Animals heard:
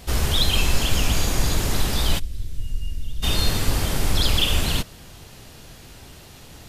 Hermit Thrush, Red-eyed Vireo